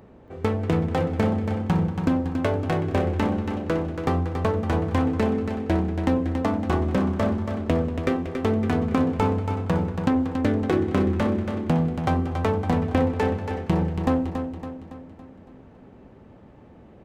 lead loop 7001028 120bpm
lead loop 120bpm